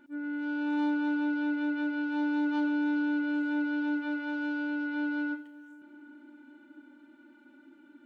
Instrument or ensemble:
baroque tenor recorder